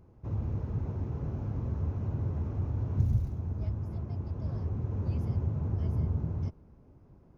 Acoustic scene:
car